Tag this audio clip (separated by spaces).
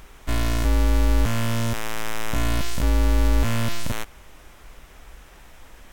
Buzz Buzzing Noise Artificial Machine Machinery Industrial Factory